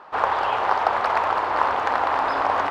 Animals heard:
Red-eyed Vireo